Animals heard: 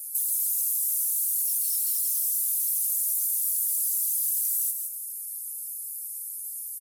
Hermit Thrush, Magnolia Warbler, Yellow-rumped Warbler